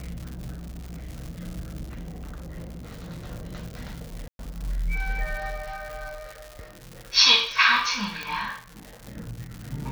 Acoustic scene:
elevator